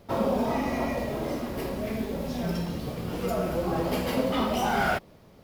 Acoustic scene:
crowded indoor